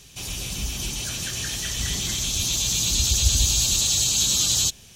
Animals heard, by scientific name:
Neotibicen tibicen